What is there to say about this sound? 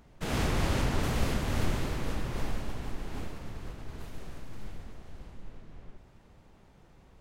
Phase Breath
Very active multiple impact hits dissolving to white noise.
active, breath, grain, impact, noise